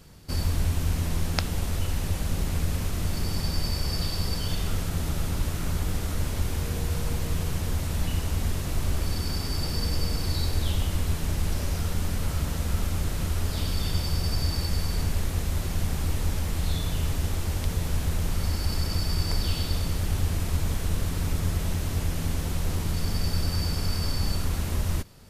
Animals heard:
American Crow, Blue-headed Vireo, Dark-eyed Junco